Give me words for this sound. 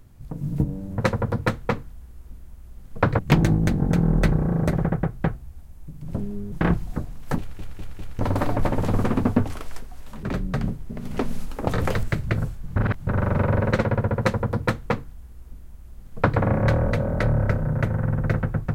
wood creaks deep long door or ship hull2
creaks, deep, door, hull, or, ship, wood